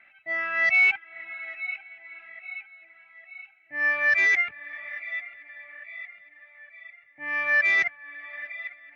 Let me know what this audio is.
live reverse melody